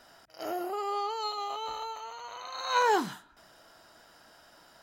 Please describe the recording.
build up then release 2
An older midwestern woman voices herself gathering energy before releasing a powerful energy ball attack (this was for a video game).
recorded with ICD UX560
Recorded with ICD UX560, possibly while using a deadcat.
acting, american, build-up, english, exertion, female, game, grunt, pain, power, power-up, video-game, vocal, voice, voice-act, voice-acting, woman